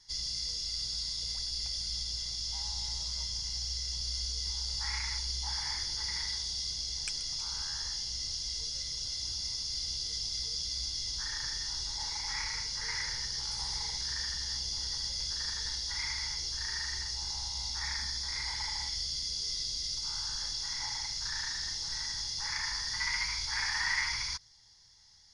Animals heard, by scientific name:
Boana albopunctata